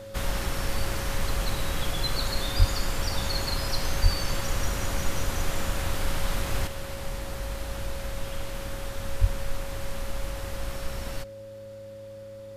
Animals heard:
Black-throated Green Warbler, Winter Wren